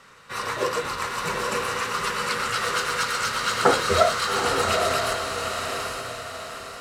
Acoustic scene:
restroom